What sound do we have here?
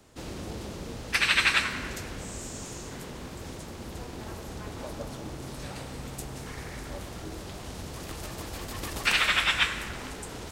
Wren in the evening
Sorry about this, but it is just too tempting to upload more of our
"neighbour". The poor man is still singing to attract a mate, this time
in the evening. AT 835 ST, Quadmic preamp into iriver ihp-120.